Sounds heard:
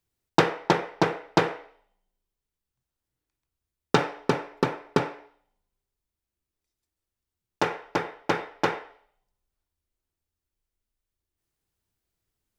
hammer, tools